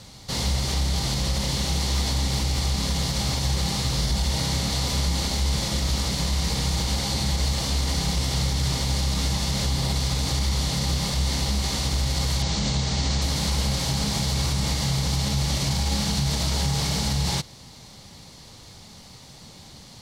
Recorded with a ZOONM pocket recorder , Traffic in tunnel ( Aachen -Eilendorf ), where i played some notes on a flute , editted with audacity. ( pitched down )